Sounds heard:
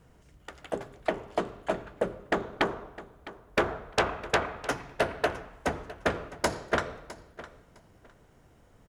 hammer, wood, tools